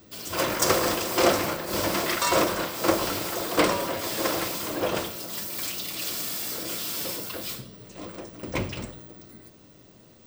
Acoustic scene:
kitchen